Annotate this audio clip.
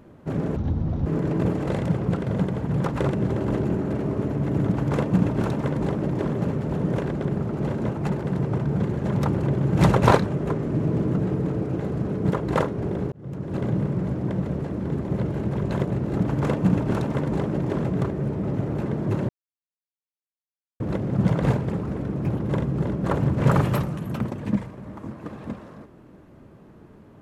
Ambiente - interior coche circulando
reccorded inside a car
MONO reccorded with Sennheiser 416
car, inside-a-car